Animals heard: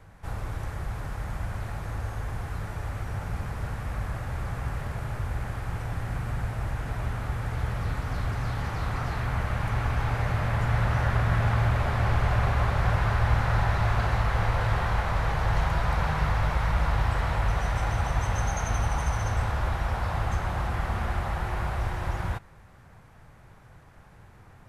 Downy Woodpecker, Ovenbird